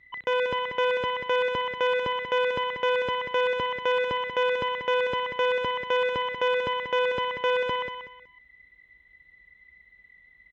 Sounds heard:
alarm